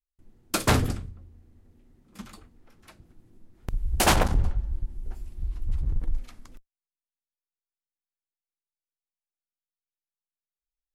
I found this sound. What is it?
recording of a heavy door closing
door-slam, door, slam